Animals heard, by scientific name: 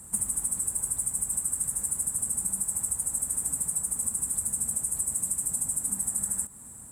Tettigonia cantans